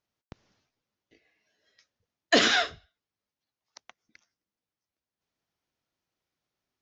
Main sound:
cough